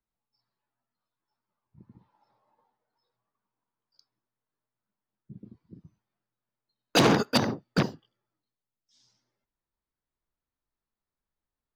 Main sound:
cough